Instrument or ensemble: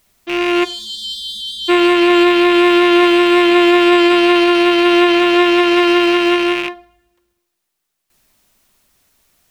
viola